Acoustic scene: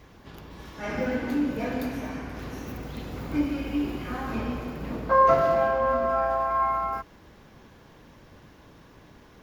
subway station